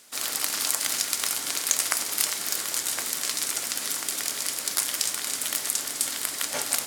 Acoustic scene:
kitchen